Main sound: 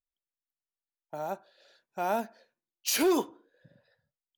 sneeze